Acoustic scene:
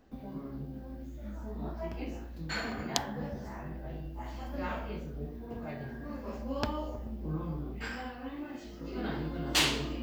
crowded indoor